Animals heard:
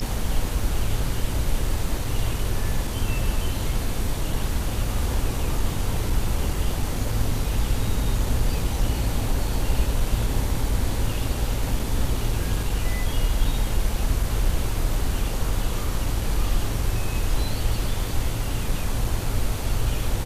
Hermit Thrush, Red-eyed Vireo